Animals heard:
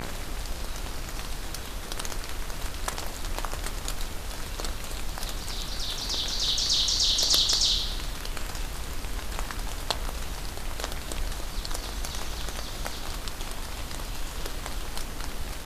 Ovenbird